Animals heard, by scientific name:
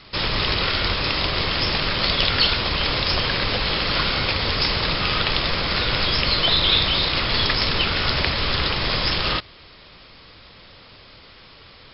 Scinax perereca